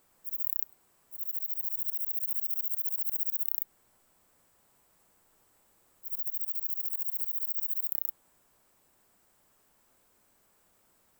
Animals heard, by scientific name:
Platycleis affinis